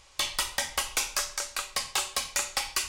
Ceiling Fan Wire Hanger 2
An extended wire hanger rapping against a ceiling fan.
Ceiling-Fan, Ceiling-Fan-Wire-Hanger, Wire-Hanger